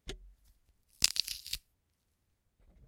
A bone crack simulation using celery.
Crack, Neck, Bone